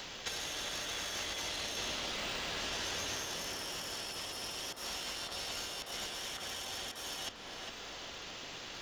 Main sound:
valve